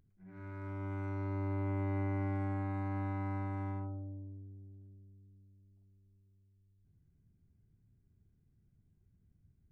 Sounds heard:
bowed string instrument, musical instrument, music